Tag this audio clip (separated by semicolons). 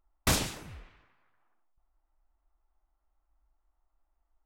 shot; boom; Gun